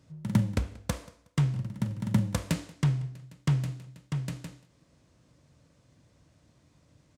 ethnic beat8
congas, ethnic drums, grooves
grooves, percussion, drum, congas, percussive, ethnic, drums